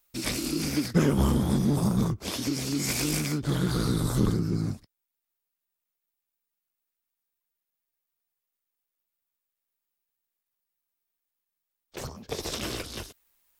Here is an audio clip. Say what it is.
Solo Zombie 6
Single groaning zombie. Syncs at 08.24.14.
solo, horror, voice, groan, undead, monster, zombie, dead-season